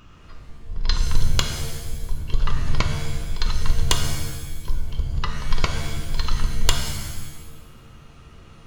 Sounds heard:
mechanisms